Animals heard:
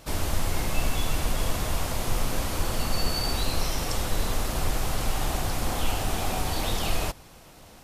Black-throated Green Warbler, Hermit Thrush, Scarlet Tanager